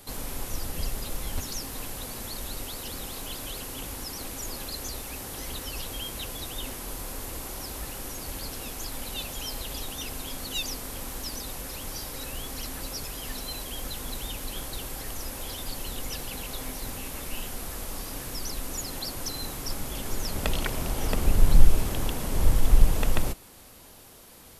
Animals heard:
Hawaii Amakihi, House Finch, Red-billed Leiothrix, Warbling White-eye, Yellow-fronted Canary